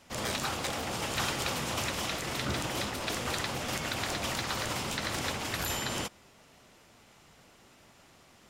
This is a background sound I've created designed to imitate the noise produced by a vast collection of typewriters being worked on in a large warehouse environment.
There are 8 different typewriters here. On some channels I stuck a lo pass and some big room reverb, and on others I added a little compression to bring them to the forefront.
The whole had a hard limiter to -6 on the top.